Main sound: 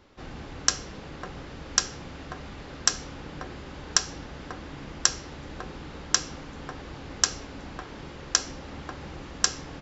valve